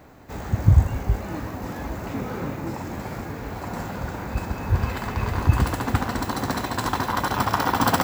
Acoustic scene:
park